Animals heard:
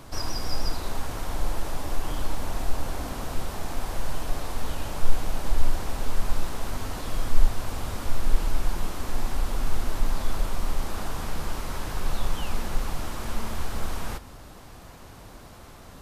Blue-headed Vireo, Yellow-rumped Warbler